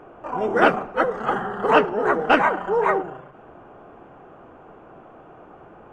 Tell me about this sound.
Dog sounds made by human2
These are dog sounds made by a small group of people and is very cartoonish.
cartoon, human, dog, bar, growl